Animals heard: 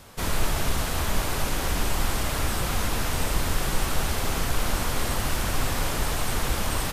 Golden-crowned Kinglet